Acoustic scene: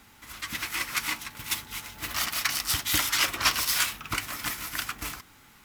kitchen